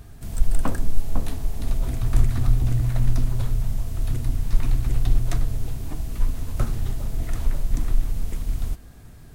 In college English class. Writing the essay part of my final using the braille sense U2. Recorder in pocket r-05.
braille, class, college, display, essay, note, notes, note-taker, qwerty, spelling, typing, vibration, vibrations, writing